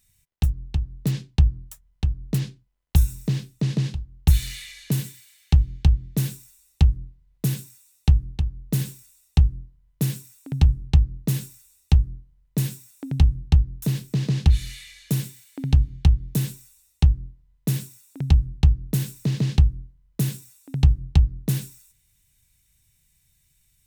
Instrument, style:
drum kit, rock